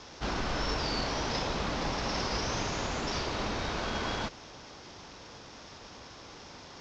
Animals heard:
Black-capped Chickadee, Black-throated Green Warbler, Hairy Woodpecker, Northern Parula